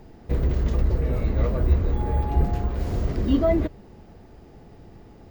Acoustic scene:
bus